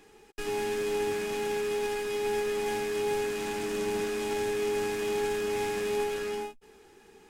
Drone Scream
digital, fx, harsh, sci-fi